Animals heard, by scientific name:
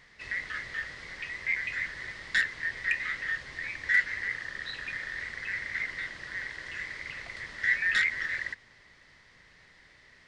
Boana bischoffi, Boana leptolineata, Sphaenorhynchus surdus